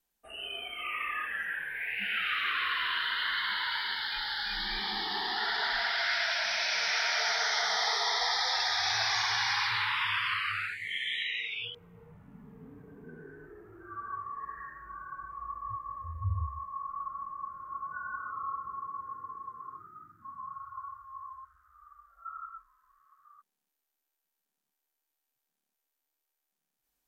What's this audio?
Barley Sf Skyline Fixed02
Click the little, "Change Display," icon above, and you'll see that this sound is, in fact, a self-portrait along the San Francisco city Skyline. The audio was generated through an interpolation process in which xy values were assigned to a photograph. The data was then interpolated as audio with varying frequency and amplitude according to color placement within that grid. (x = time, y = frequency.) The result is that you can listen to a picture of the San Francisco city skyline, or anything else for that matter.
You'll note that the image appears to be distorted within the spectrograph, this is because frequency is really a logarithmic value, thus the visual reproduction of the interpolated audio data will be squished.
Campus-Gutenberg, Engineering, photosounder, spectrograph